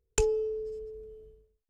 SanzAnais 69 A3 minibz
a sanza (or kalimba) multisampled with tiny metallic pieces that produce buzzs